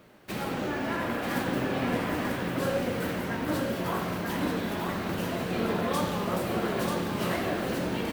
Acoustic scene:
subway station